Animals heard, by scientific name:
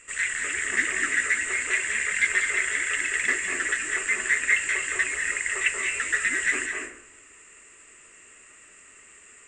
Boana bischoffi, Boana faber, Leptodactylus latrans, Sphaenorhynchus surdus